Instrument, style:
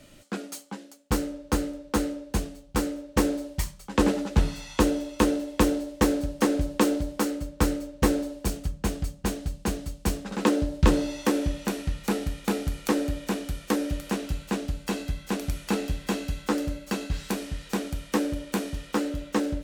drum kit, soul